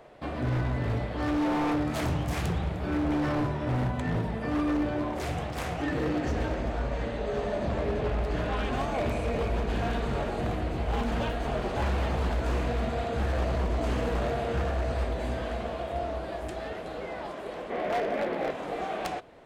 Cheers, lots of "ohhhs!" when a goal is missed, some intermission music and general crowd sounds